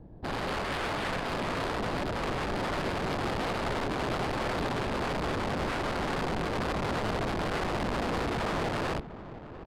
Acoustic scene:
elevator